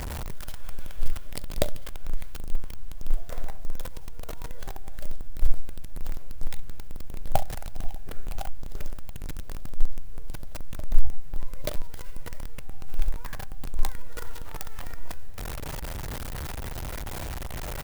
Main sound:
mosquito